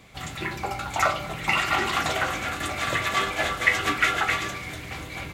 Radiator - Filling up with water, steam noise begin
Radiator filling up with water, hollow metallic liquid sound, radiator beginning to blow steam, clanging noise. Miscellaneous clicks and pops.